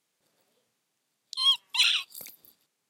spider squeek
My voice recorded to sound like a small animal squeaking. Recorded with audacity v2.0.3 with my iPhone headphones in a small room.
eek, mouse, small-animal, spider, squeak, squeek